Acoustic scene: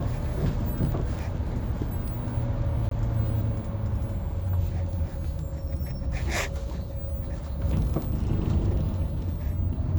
bus